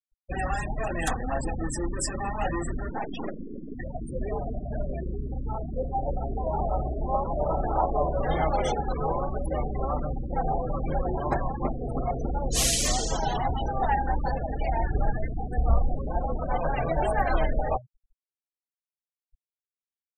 RDJ-Metro01
Interior of metro train in Rio de Janeiro, Brazil. Few stops, announcement, big crowd of people. Recorded with DIY binaural glasses and Nagra Ares-P.